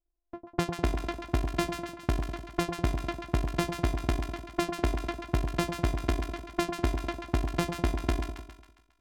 Rock 808 beat
808, beat, drum, drums, percussion, rhythm, rock